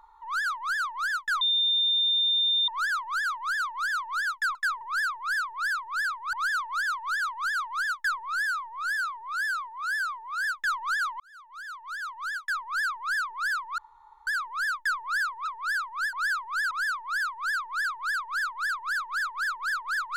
Moog LFO Siren
Synthesized police siren imitation made with Moog Little Phatty Stage 2 synth.
FX, LFO, Moog, Police, SFX, Siren, Synthesizer